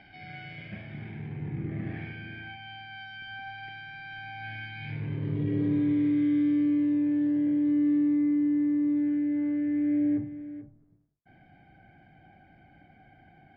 High-pitched feedback swirling into a mid-range drone before an abrupt end. This sample was generated with a Gibson SG and a VOX AC-30 amplifier. It was recorded using two microphones (a Shure SM-58 and an AKG), one positioned directly in front of the left speaker and the other in front of the right. A substantial amount of bleed was inevitable!